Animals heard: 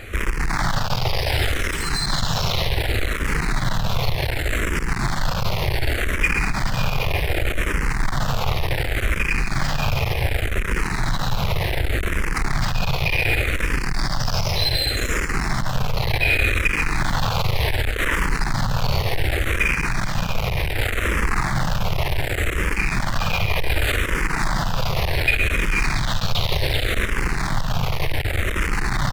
Black-throated Green Warbler, Blue Jay, Ovenbird, Winter Wren